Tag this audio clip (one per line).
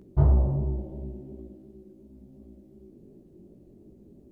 1-shot
drum
multisample
velocity